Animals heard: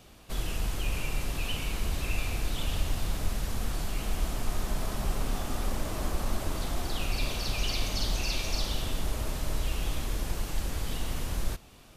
American Robin, Ovenbird, Red-eyed Vireo